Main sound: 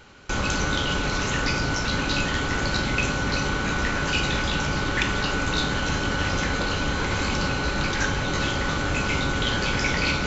pump